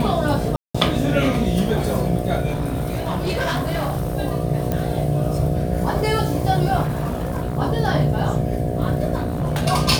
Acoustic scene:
crowded indoor